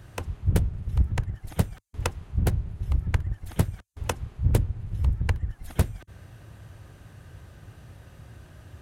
Tracks> Add new> stereo tracks
Paste interesting sound
Effect> progressive variation of the height >
Initial change tempo 131%
Final change: 75%
Effect> Normalize> Maximum Amplitude: 1.0dB
Effect> Change the speed> 50 Percentage change